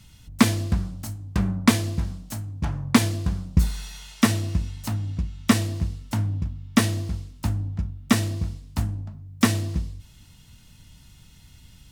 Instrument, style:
drum kit, rock